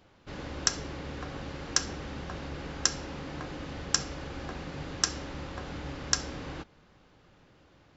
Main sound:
valve